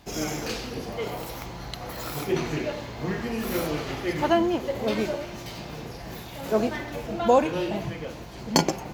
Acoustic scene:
restaurant